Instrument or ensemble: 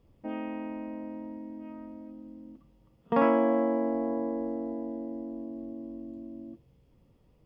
electric guitar